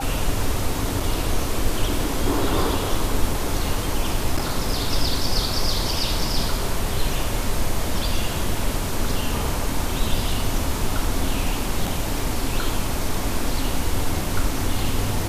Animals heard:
Ovenbird, Red-eyed Vireo